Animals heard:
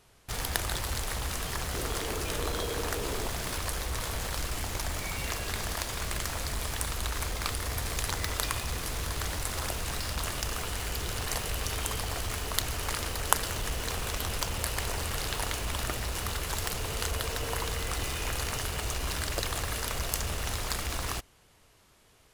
Wood Thrush